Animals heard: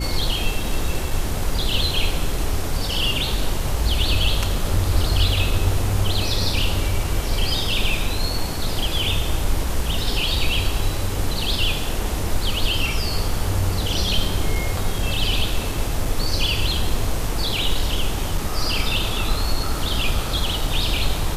Eastern Wood pewee, Hermit Thrush, Red-eyed Vireo